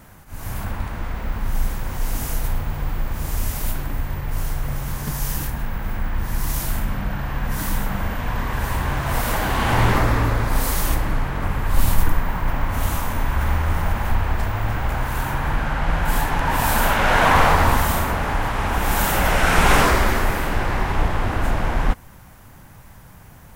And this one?
Sweeper, and traffic very close
20120116
field-recording, korea, seoul, sweeper, traffic